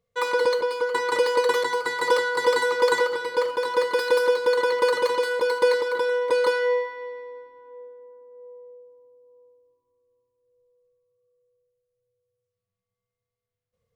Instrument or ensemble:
dan tranh